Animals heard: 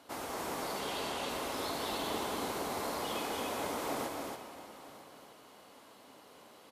Red-eyed Vireo